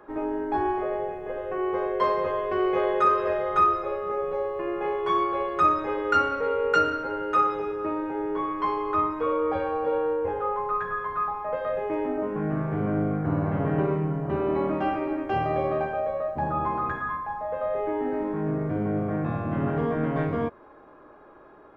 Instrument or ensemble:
solo piano